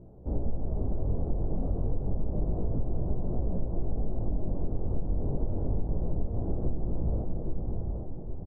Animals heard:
Ovenbird, Red-eyed Vireo